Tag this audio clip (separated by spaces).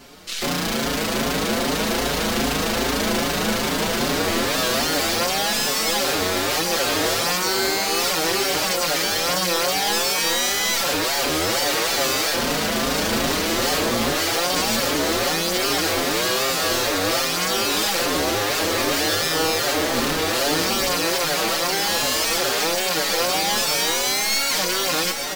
bent chainsaw harsh synth theremin